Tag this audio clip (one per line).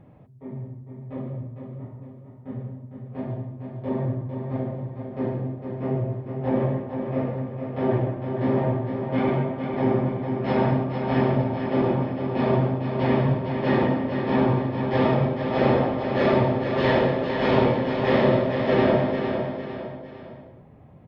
afraid
creepy
fear
fearful
frightful
ghost
haunted
horror
nightmare
scary
sinister
spectre
spooky
terrifying
terror
thrill